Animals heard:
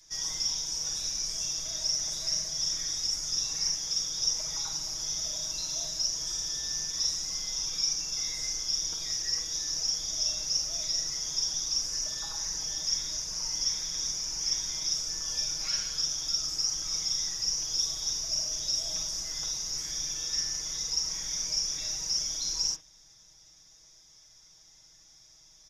Ash-throated Gnateater, Black-tailed Trogon, Collared Trogon, Gray Antbird, Hauxwell's Thrush, Plumbeous Pigeon, Purple-throated Fruitcrow, Russet-backed Oropendola